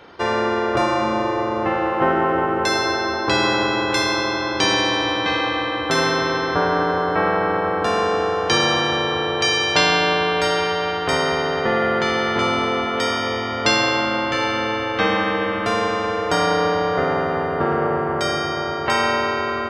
America The Beautiful (Maas-Rowe Digital Carillon Player)
Here is the final Maas-Rowe DCP Song. America The Beautiful. This song is pretty good as well, and sounds beautiful on these chimes. I hope you've enjoyed these beautiful church bell songs. Oh, and stay tuned in December, because I have one more song from the DCP that I will be uploading. It's a Christmas song, so I want to wait until December to upload it. So be sure to follow me and check back for when I post it. Hope you guys are doing well, and I'll talk to you all soon. Bye :)
Carillon-Chimes, Church-Bells